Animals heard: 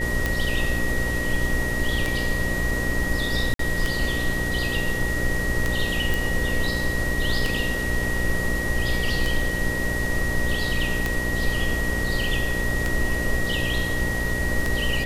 Red-eyed Vireo